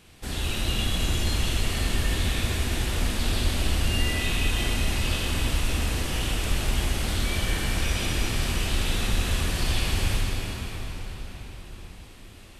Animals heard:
Red-eyed Vireo, Wood Thrush